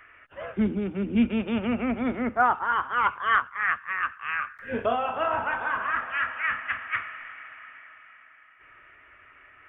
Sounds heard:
laughter, human voice